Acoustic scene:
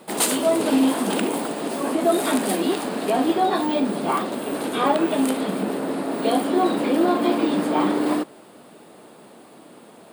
bus